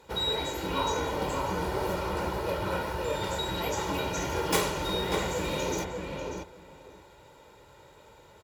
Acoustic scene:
subway station